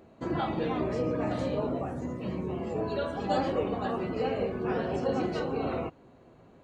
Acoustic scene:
cafe